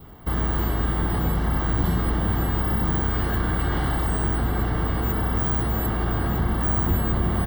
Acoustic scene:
bus